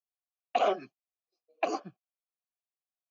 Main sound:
cough